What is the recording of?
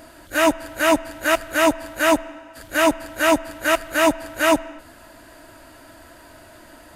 100 Distorto Vox Rythm 01
Rythm, Vox